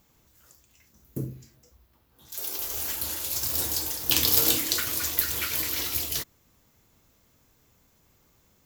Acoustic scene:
restroom